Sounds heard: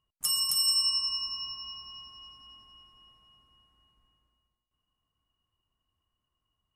bell